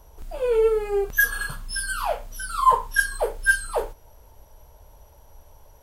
This was shortened (to about 4 seconds long) and edited in an attempt to make it sound more like a younger pup.
pup, whine, animal, puppy, cry, whimper, yelp